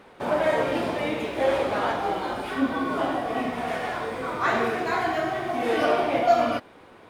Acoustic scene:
crowded indoor